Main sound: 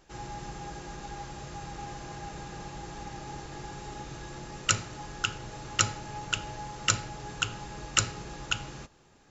valve